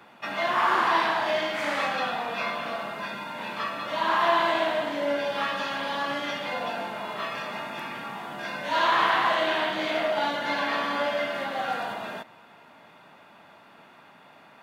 20071202.noise.and.fury
Shouting in sample 20071202.walking.shadow (with pan and volume modified) mixed with joyful pealing church bells. I did so because, well... cries triggered my thinking:
'... recorded time,
And all our yesterdays have lighted fools
The way to dusty death. Out, out, brief candle!
Life's but a walking shadow, a poor player
That struts and frets his hour upon the stage
And then is heard no more: it is a tale
Told by an idiot, full of sound and fury,
Signifying nothing